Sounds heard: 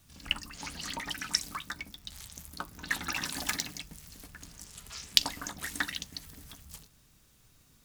drip, liquid